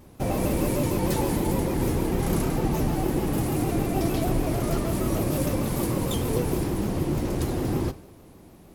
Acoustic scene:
subway station